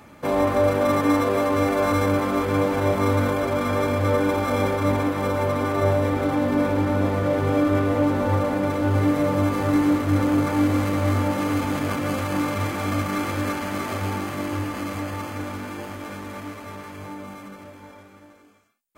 More Ambient sound experiments. Made with Synth 1 and effects from LMMS.
Ambient, Experimental